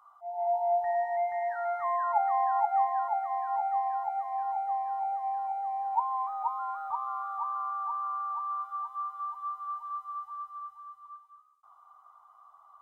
flutey loop
filtered flute for loopn
filter, flute, loop